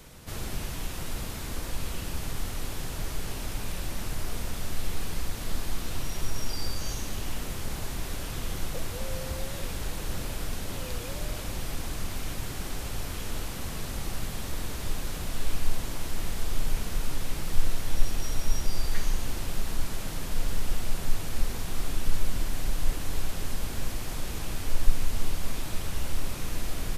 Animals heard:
Barred Owl, Black-throated Green Warbler